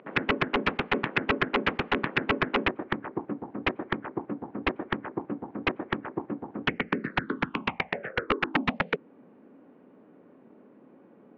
FILTERED DRUMLOOP 3
A filtered drumloop, pitched down 1 octave, Phaser